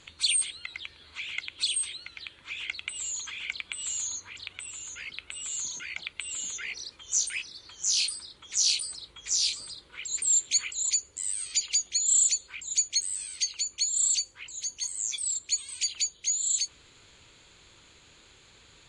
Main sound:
bird chirp